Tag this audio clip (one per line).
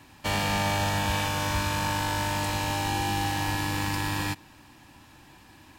household
kitchen
toaster